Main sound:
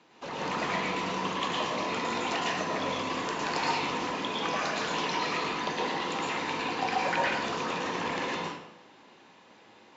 pump